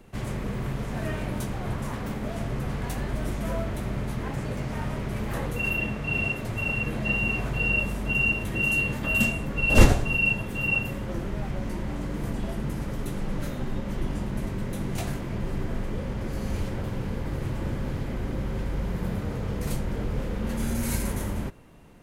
TRAM Metropolitano de Alicante
Recorded with a Zoom H5 on a tram L1 between Benedorm and Alicante approaching and passing the following stations La Vila Joiosa, Paradís and Venta Lamus at around 6pm 5th April.
jingle, Spain, tram-doors, Tram